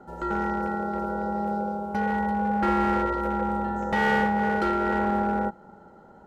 wind chimes birds squirrel
I recorded this at sunrise in a breeze with a digital recorder close the tubular bells of a large wind chime, about 4 to 5 feet, you can hear birds in the background, a squirrel was close by cracking nuts, minimal background noise. Request a loop if you want to use this for meditation.
bells, relaxing, meditation, windchimes, relaxation